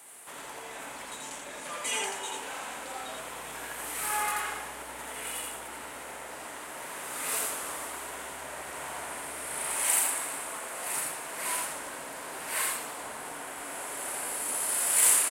auto int driving Haiti slow speed windows open street sounds cars pass by honks
windows, open, driving, speed, auto, Haiti